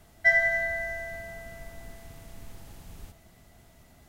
one-shot music box tone, recorded by ZOOM H2, separated and normalized
bell, box, music